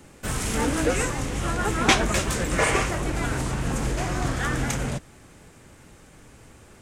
220429 1835 FR FlowerMarket
Flower Market at Nice, France (binaural, please use headset for 3D effects).
The flower market is one of the place you have to visit in Nice. There, you can find flowers, of course, but also vegetables, fruits, perfumes, and many delicious food and traditional products from south-east of France.
Here, I’m walking through the market, to let you hear its typical atmosphere, with sellers, buyers from different countries, and other sounds you would normally hear in a French market.
Recorded in April 2022 with an Olympus LS-P4 and Ohrwurm 3D binaural microphones.
Fade in/out and high pass filter at 60Hz -6dB/oct applied in Audacity.
ambience, atmosphere, binaural, buyers, field-recording, flower-market, France, French, language, market, Nice, outdoor, people, sellers, soundscape, tourists, traditional, typical, vendors, voice